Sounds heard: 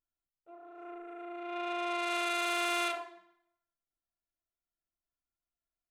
brass instrument, musical instrument, music